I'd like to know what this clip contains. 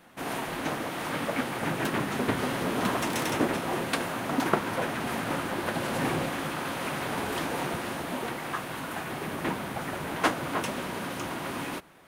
Inside a sailboat (wind speed 17kn)
Sailing from Spain to Canary islands in October with a 12 meter yacht. Wind speed was around 17 knots. I positioned the recorder under deck. Nice creaking :) Recorded with an Olympus LS-12 and a Rycote wind shield.
splash, creak, sail, field-recording, sailing, water, ocean, waves, surf